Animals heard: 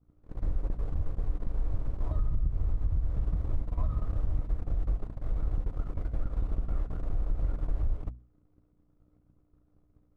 American Crow, Canada Goose